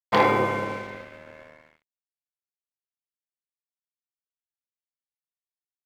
FragSound Gong
done as a costum fragsound for use in the FPS-game warsow.
Use for whatever you like...
hit, timpani, chimes, gong, frag, kill, coin